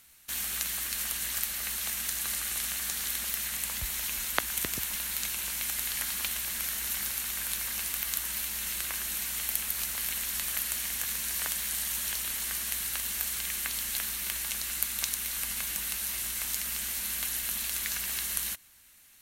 frying food on a stove top skillet